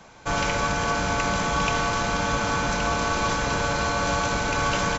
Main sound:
pump